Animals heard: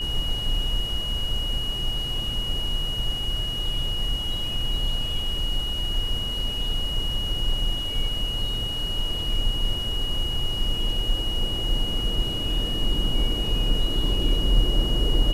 Hermit Thrush, Red-eyed Vireo